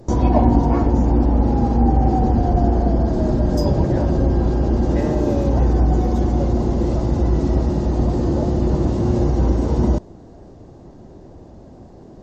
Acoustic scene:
subway